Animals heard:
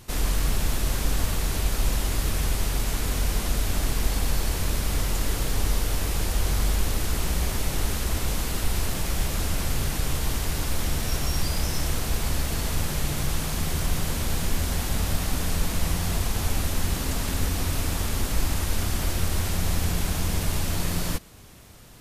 Black-throated Green Warbler